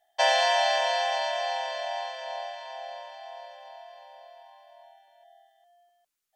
jinglebell chime
chime, jinglebell